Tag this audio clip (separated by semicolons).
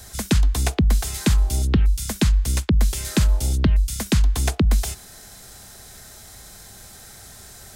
126-bpm; beat; drum-loop; groove; house; loop; minimal-house; rhythm